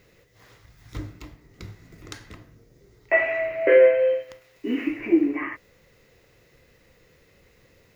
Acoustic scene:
elevator